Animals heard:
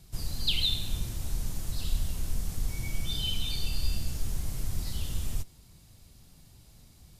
Blue-headed Vireo, Hermit Thrush, Red-eyed Vireo